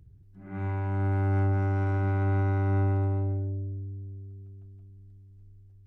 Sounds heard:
bowed string instrument, musical instrument, music